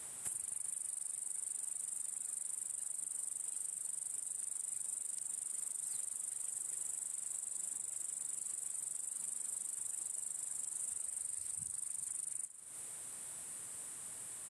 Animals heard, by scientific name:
Okanagana bella